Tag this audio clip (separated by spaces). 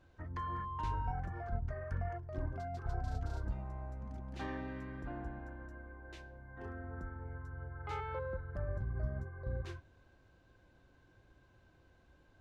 blues transitions ambience jazz loops funk atmosphere